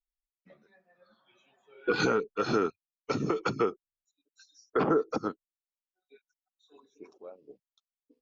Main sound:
cough